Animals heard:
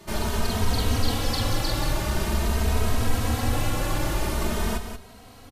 Hermit Thrush, Ovenbird